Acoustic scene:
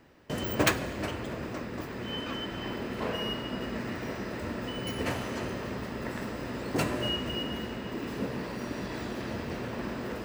subway station